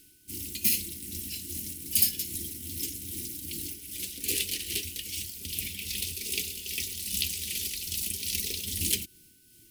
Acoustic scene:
kitchen